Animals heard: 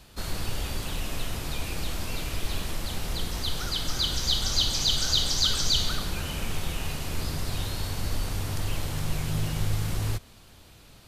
American Crow, Eastern Wood pewee, Ovenbird, Red-eyed Vireo, Scarlet Tanager